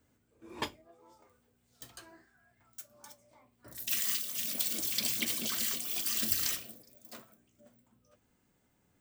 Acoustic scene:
kitchen